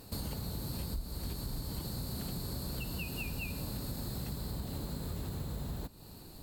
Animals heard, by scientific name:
Neocicada hieroglyphica